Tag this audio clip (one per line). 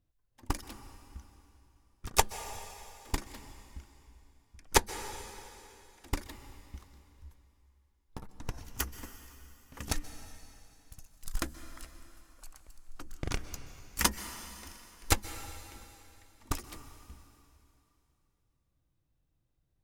deck
close
open
cassette
rewind
tape